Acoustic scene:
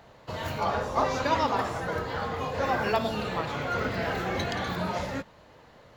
restaurant